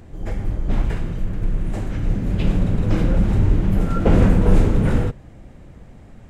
Raitiovaunu, ajoa, vanha / An old rattling tram, a 1959 model, empty, doors, bell, start off, driving, stopping, 2x, interior
Vanha, koliseva raitiovaunu, vm 1959, laihialainen. Ovet kiinni, kello kilahtaa, lähtö ja ajoa mukana, kiskot ulvovat, pysähdys pysäkille, kellon kilahdus, ovet auki ja kiinni. 2 x. Äänitetty tyhjän vaunun keskiosassa.
Paikka/Place: Suomi / Finland / Helsinki
Aika/Date: 03.08.1991
City, Field-Recording, Finland, Finnish-Broadcasting-Company, Joukkoliikenne, Kaupunki, Public-Transport, Raideliikenne, Rail-Traffic, Raitiovaunu, Soundfx, Suomi, Tehosteet, Tram, Yle, Yleisradio